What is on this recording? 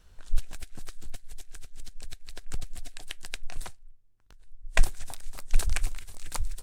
Onions shaking in hands, recorded with AKG PERCEPTION 170 INSTRUMENT CONDENSER MICROPHONE